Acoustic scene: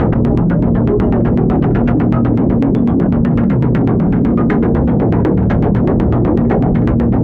subway